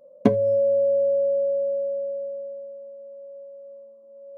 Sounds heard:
acoustic guitar, guitar, plucked string instrument, musical instrument, music